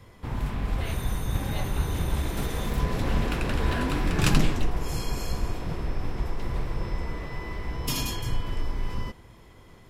Leipzig, Germany, ride with old, rattling tram
They have been a familiar sight and sound since 1969 all around town in Leipzig, Germany: The old Tatra 4D tram cars. Some of them are still in use, though they have been modernized during the 90s.
I regard their rattling and jingling as a decaying sound, as they have to make way for newer trains, which have the advantage of being much quieter, being accessable also for wheelchairs, air-conditioned but at the same time have much less character within their sonic fingerprint. One thing I at the same time value and cringe to is that they even sampled the old trains' characteristic bells for the new ones. At least I simply do not believe that those bells are still real, they sound sterile to my ears.
This recording is a short tram ride. You can hear the tram approaching (the jingle signal at the beginning is that tram entering the station) and I enter the first car. I keep standing next to the middle door, facing driving direction.